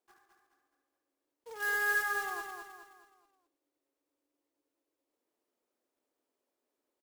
Cat Annoyed Meow / Wail
A cat's annoyed meow. (Note: I didn't harm the cat in any way to get her to produce this sound. She just gets annoyed when people are around.)
cry, angry, wail, wailing, cat, animal, kitten, annoy, meow, miau, sad